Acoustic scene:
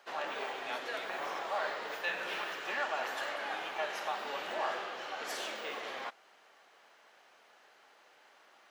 crowded indoor